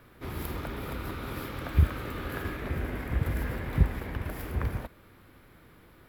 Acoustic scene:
residential area